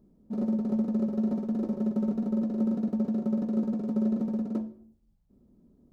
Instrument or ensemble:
snare drum